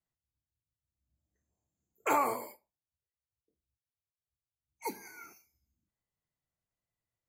Man dies diffrent sound.